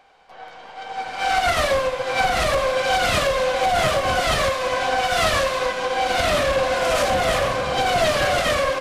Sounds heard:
race car and auto racing, accelerating and revving and vroom, engine, mechanisms, car, motor vehicle (road), vehicle